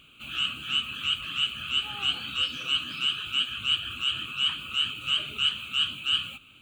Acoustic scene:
park